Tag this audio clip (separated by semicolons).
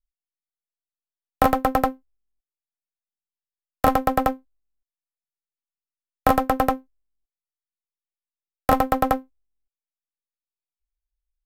120BPM; ConstructionKit; dance; electro; electronic; loop; rhythmic; synth